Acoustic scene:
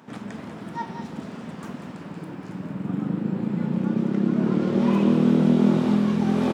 residential area